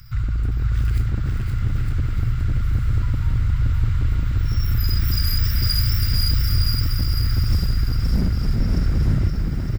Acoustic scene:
bus